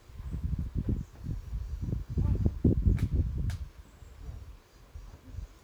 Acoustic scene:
park